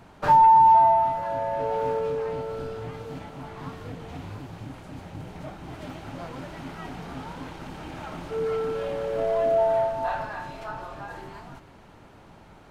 Thailand Bangkok, Wongwian Yai train station PA announcement beep tone left onmic right offmic +engine throb